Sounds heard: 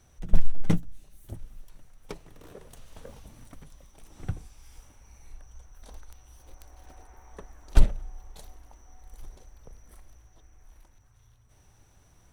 cricket, insect, wild animals, animal